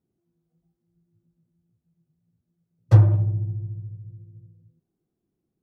Various sounds from VERY old franklin wood burning stove